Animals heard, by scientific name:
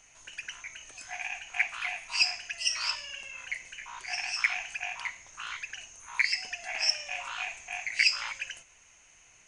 Boana raniceps, Dendropsophus minutus, Leptodactylus podicipinus, Physalaemus albonotatus, Physalaemus cuvieri, Pithecopus azureus, Scinax fuscovarius